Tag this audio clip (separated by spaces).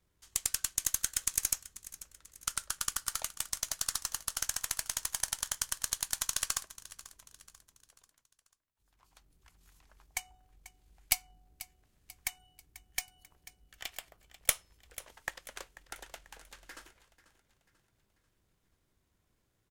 click clock crank mechanical turn wind